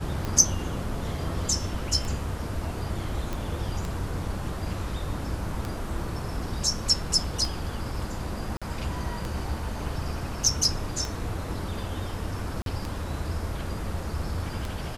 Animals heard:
Rufous-capped Warbler